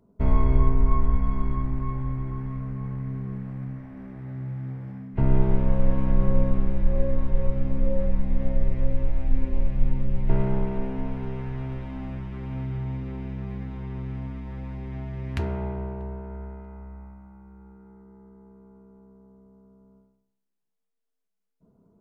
FILM SCORE
Made with Garageband for 30 minutes. You can use this for trailers and intros or whatever it can be. It's sort of dramatic/suspenseful. Only used my keyboard to make this.
bass, cinematic, digital, drama, drum, film, Garageband, intro, movie, orchestra, piano, score, synth, trailer, violin